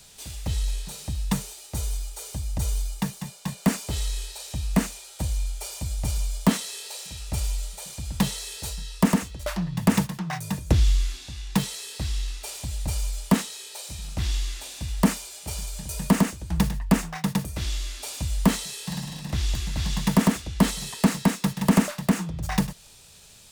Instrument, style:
drum kit, hiphop